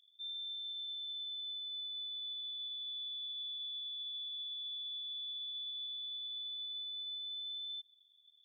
Noise Acute
Probably you could use to simulate the sound in the ear after a explosion or to put in the background to make a tension scene.
digital, horror, tension, effect, irritating, explosion, fx, thriller, noise, sci-fi